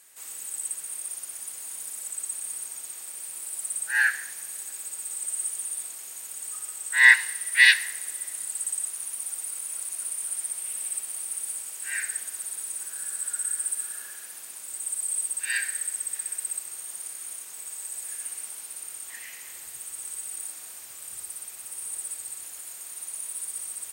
Morning at Kosciuszko National Park
Good morning from Kosciuszko National Park, New South Wales, Australia. Recorded as the sun was rising.
field-recording, sunrise, nature, australia, morning, birds